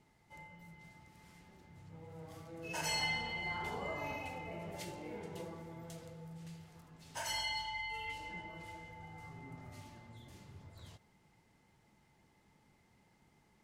Large prayer wheel
February 2017
A prayer wheel, about 3 meters tall at the foot of Swayambhunath in Kathmandu.
bell, Buddhism, kathmandu, metallic, monastery, nepal, temple